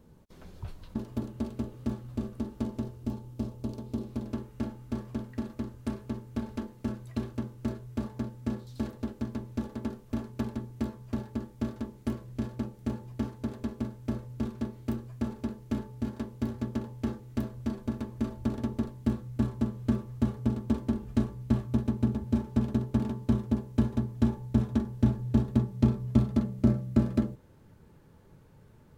Water drops in metal sink
Recording of water drops in a metal sink. The timbre changes from moving the mic around.
drop, metal, sink, Water